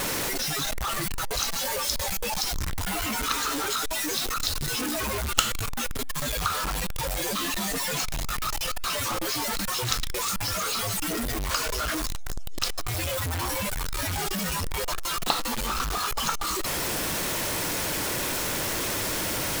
soapy sounds
rubbing mousse in my hands to sound like hand soap
hands, wash